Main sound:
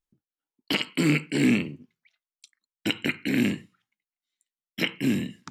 throat clearing